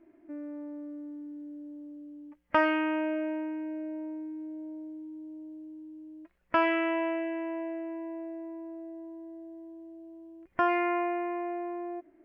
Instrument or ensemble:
electric guitar